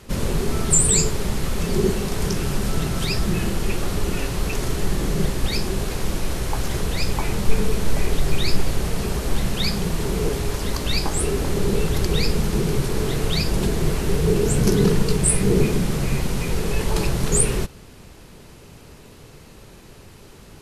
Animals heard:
Azara's Spinetail, Chestnut-capped Brushfinch